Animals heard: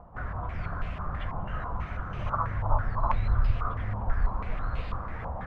Common Grackle, Eastern Phoebe, unidentified bird